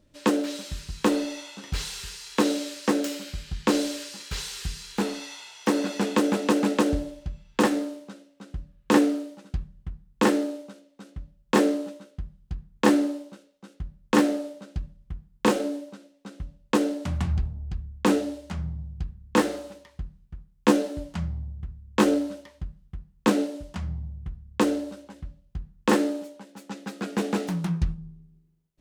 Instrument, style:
drum kit, funk